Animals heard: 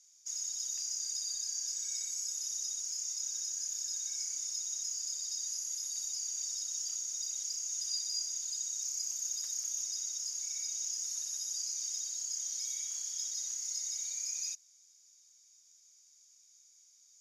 Long-billed Woodcreeper, Spot-winged Antshrike, Striped Woodcreeper